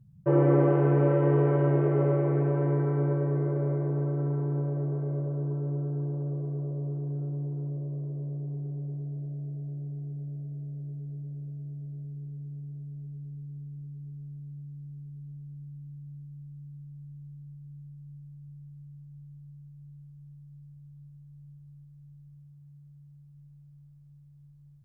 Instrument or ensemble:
gong